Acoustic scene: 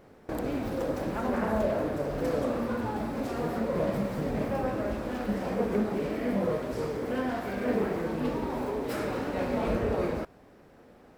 subway station